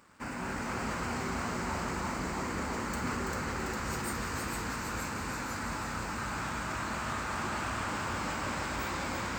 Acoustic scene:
residential area